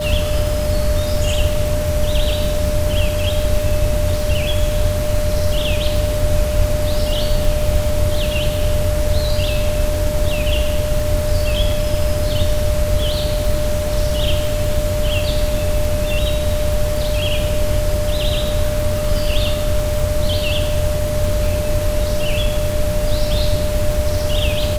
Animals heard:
Black-throated Green Warbler, Red-eyed Vireo